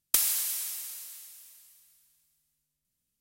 MAM ADX-1 is a german made analog drumbrain with 5 parts, more akin to a Simmons/Tama drum synth than a Roland Tr-606 and the likes.
mam, adx-1, drumbrain, metal